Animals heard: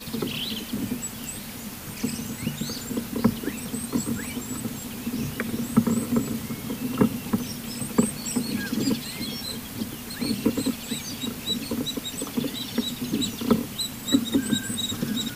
Red-cheeked Cordonbleu, Rufous Chatterer